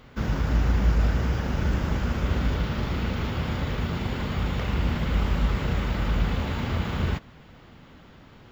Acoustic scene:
street